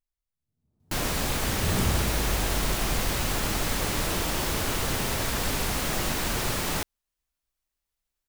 once again i placed some microphones in my studio and recorded a hit on my couch and mixed a bassdrop to it to make the impact even more brutal. Useful for impacts of any kind